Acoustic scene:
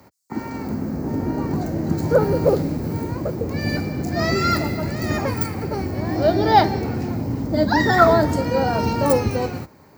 residential area